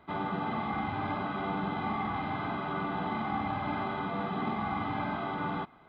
This is a drone created in Ableton Live.
I processed this file:
using Live's built in Ressonator effect (tuned to C#) followed by an SIR (And Impulse Response) effect.